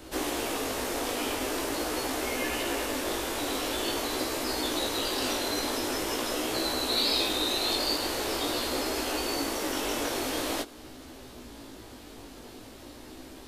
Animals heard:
Eastern Wood pewee, Ovenbird, Red-eyed Vireo, Winter Wren, Wood Thrush